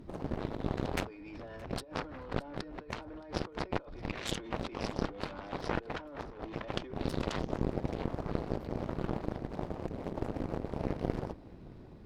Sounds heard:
fixed-wing aircraft and airplane, aircraft, vehicle